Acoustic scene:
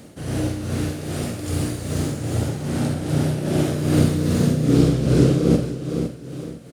street